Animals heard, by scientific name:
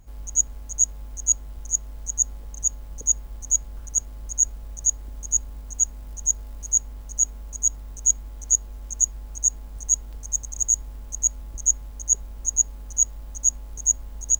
Zvenella geniculata